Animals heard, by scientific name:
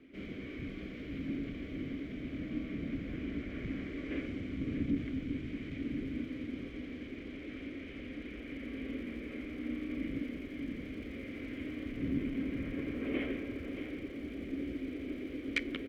Conocephalus fuscus